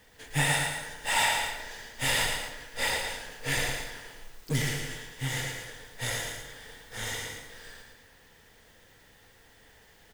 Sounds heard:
human voice, breathing, respiratory sounds